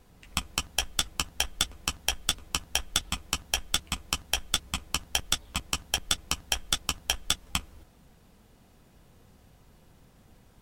This sound is recorded by Philips GoGear Rage player.
There is not used real ratchet, but is replaced by something. I recorded the sound before year and don´t know, what i used. I maybe recall in time.